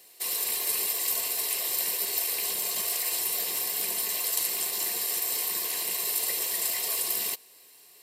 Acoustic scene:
restroom